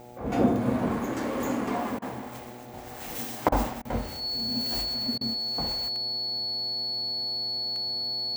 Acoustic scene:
elevator